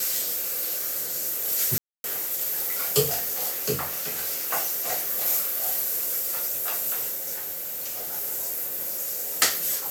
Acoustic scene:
restroom